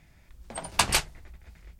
Door Close
A door closing.